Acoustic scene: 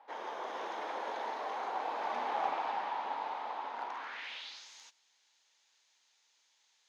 residential area